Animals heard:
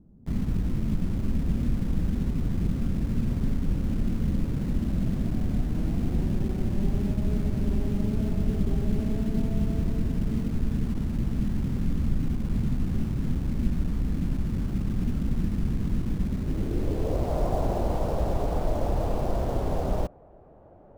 Golden-crowned Kinglet